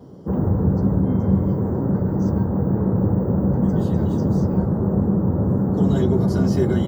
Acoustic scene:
car